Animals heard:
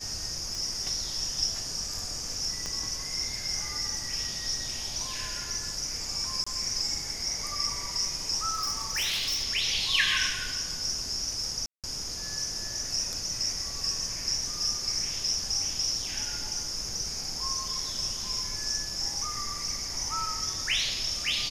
Black-capped Becard, Black-faced Antthrush, Buff-throated Woodcreeper, Dusky-capped Greenlet, Gray Antbird, Hauxwell's Thrush, Screaming Piha, unidentified bird